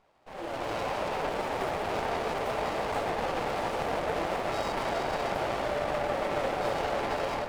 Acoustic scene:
subway station